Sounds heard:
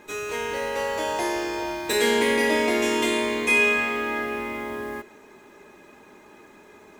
harp, musical instrument, music